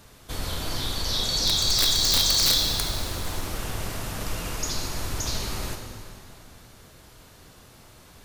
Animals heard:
Least Flycatcher, Ovenbird